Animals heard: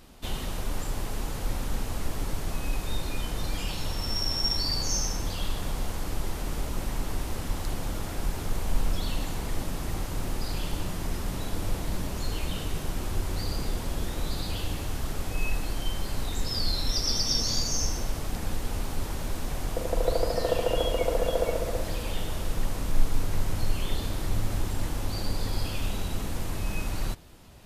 Black-throated Blue Warbler, Black-throated Green Warbler, Eastern Wood pewee, Hermit Thrush, Pileated Woodpecker, Red-eyed Vireo